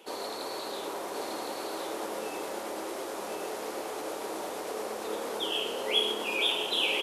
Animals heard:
Red-winged Blackbird, Scarlet Tanager